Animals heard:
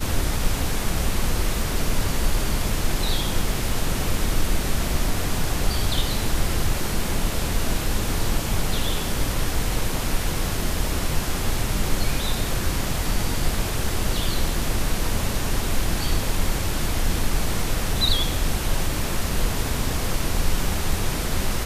Blue-headed Vireo